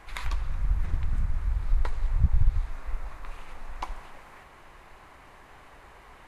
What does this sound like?
This sound was recorded with an Olympus WS550-M and it's the sound of the municipal's tennis courts.